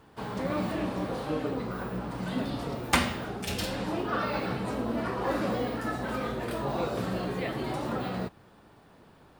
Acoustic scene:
crowded indoor